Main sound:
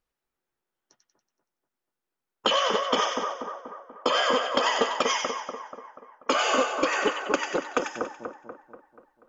cough